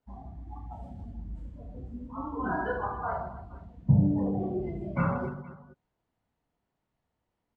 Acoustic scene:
cafe